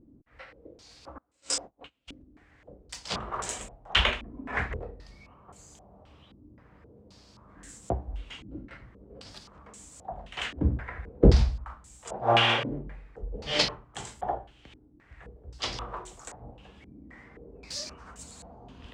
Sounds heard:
window open close